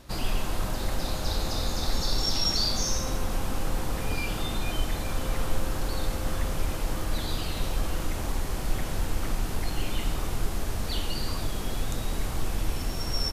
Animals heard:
Black-throated Green Warbler, Eastern Wood pewee, Hermit Thrush, Ovenbird, Red-eyed Vireo